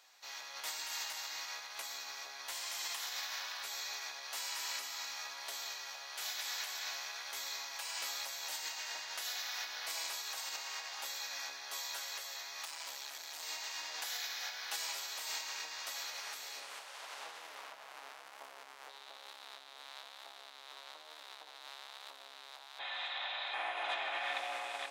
21 years old
wave, radio, sounds, future, star, SUN, space